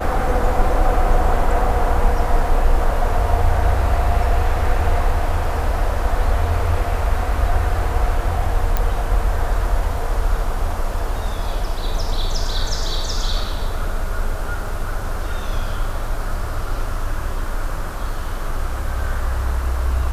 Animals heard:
Blue Jay, Ovenbird